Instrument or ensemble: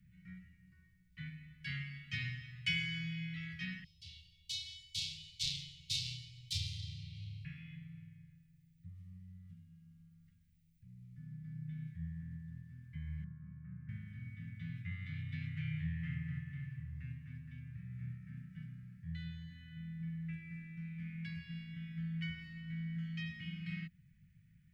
solo piano